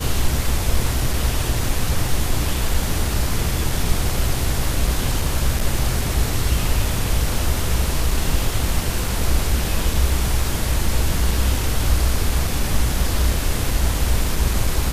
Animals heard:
Red-eyed Vireo